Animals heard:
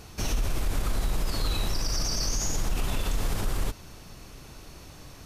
Black-throated Blue Warbler, Black-throated Green Warbler, Red-eyed Vireo